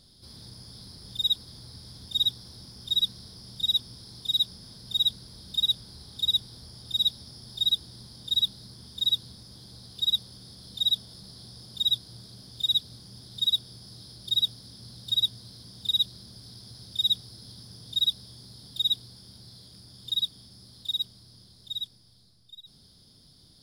The beautiful, simple call of the field cricket is one of my favorite insect sounds. In late summer though the huge choruses of katydids and cicadas often drown out the simple beauty of this love song. Later, as the season progresses into Fall and the temps dip to where the cicadas and katydids no longer sing, these simple, beautiful Field Cricket calls still last up to the time that the days just can't stay warm any longer. I like to see how late into the season I can hear these guys---something just hauntingly mesmerizing hearing this sound and no other on a mild Autumn day, after a cold night..
I was fortunate enough to capture this recording on September 4th 2013 in my backyard. Recording made around 4:30 in the morning with my H4N recorder using its internal built-in microphones.